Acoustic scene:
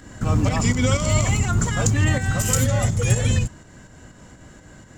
car